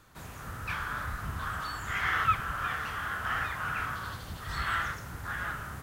countyside copse ambience
Recorded on a zoom q3 in a small copse near home. lots going on here, birdsong, rooks, road noise and a squirell i think at one point!
ambience, countryside, Field-Recording, woodland